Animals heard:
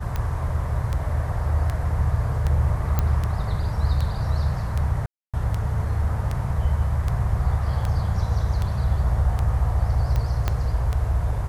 Chestnut-sided Warbler, Common Yellowthroat, Yellow Warbler